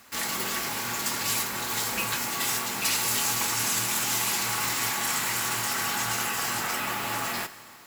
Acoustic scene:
restroom